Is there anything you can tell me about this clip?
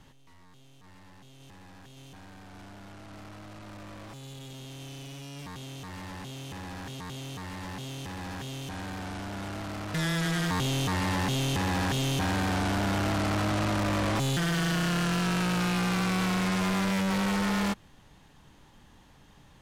a spaceship sends its ID to a Beacon. As the speed is near Warp 0.5 the signal becomes more and more distorted at the end of the transmission
alien, broadcasting, communication, cyborg, galaxy, radio, spaceship, UFO